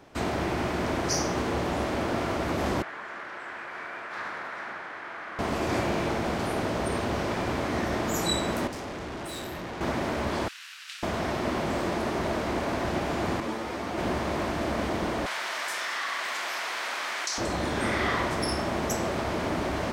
squirrel monkeys01
Squirrel monkeys calling and moving around their indoor exhibit. Recorded with a Zoom H2.